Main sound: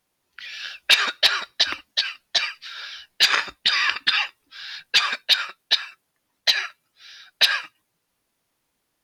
cough